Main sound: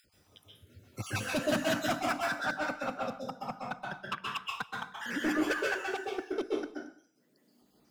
laughter